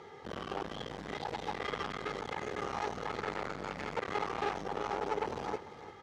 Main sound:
mosquito